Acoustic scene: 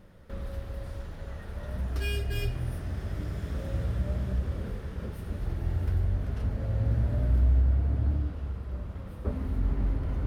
bus